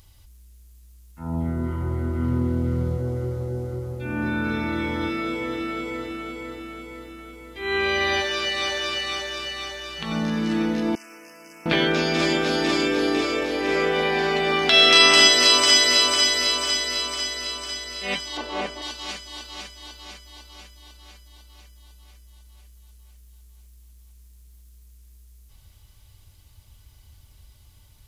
Parallel Harmonics 1
Guitar harmonics played on a Stratocaster with noiseless pickups and a DigiTech Pro Artist processor. Encoded in Cakewalk ProAudio9. Recorded 11/7/11:30PM EST. ZZZZzzzz.
harmonics, guitar